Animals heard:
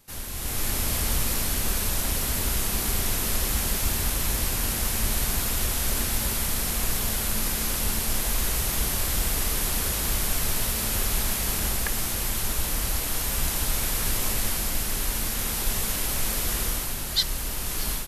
Hawaii Amakihi